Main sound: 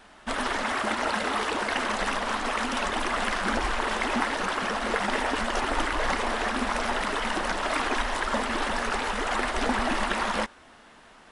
stream or river